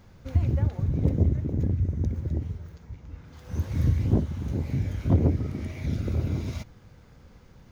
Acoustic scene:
residential area